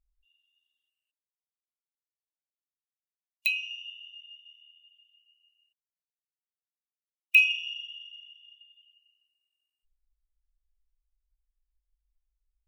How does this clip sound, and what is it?
Heatsink Ping 01
Small aluminum heat sink plinked with finger nail. Some of them are cut off early, sorry about that.
CAD E100S > Marantz PMD661